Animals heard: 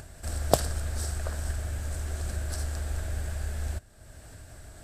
Ovenbird